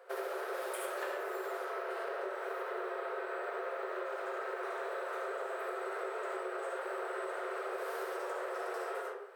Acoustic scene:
elevator